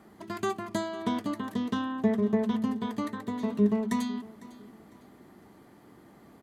Flamenco loop 23
Nylon string guitar loop. Semi-flamenco style.
plucked, string